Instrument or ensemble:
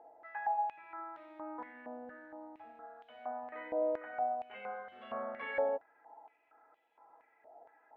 solo piano